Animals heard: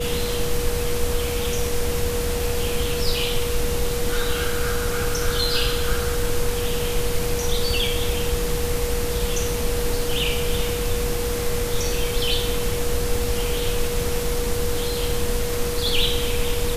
American Crow, Red-eyed Vireo